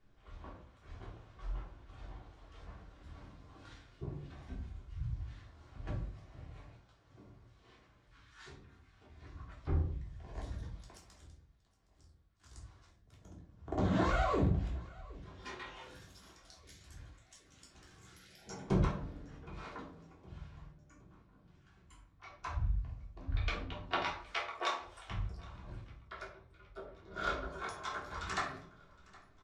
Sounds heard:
door open close, footsteps, keychain, wardrobe drawer open close